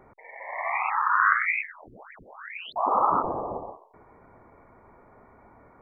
drawn synthesis
edited, sample, synthesis